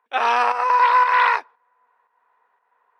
cell scream4
short weird scream for processing "AAh"